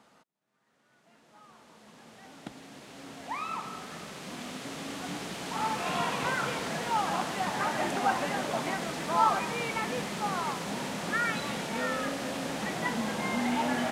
date: 2010, 07th Aug.
time: 05:00 PM
place: WWF lake reserve (Piana degli Albanesi - Palermo, Italy)
description: The sound is a record of some distant voices of young people who eat, drink and make races with the bikes on the shores of beautiful Lake of Piana degli Albanesi. Nearby, on the recorder, the branches of trees moving with the wind.
Palermo, Sicilia, field-recording, lake, nature, rural, soundscape